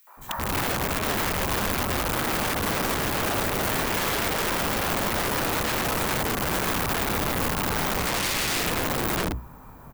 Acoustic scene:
park